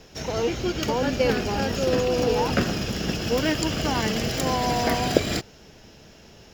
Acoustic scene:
residential area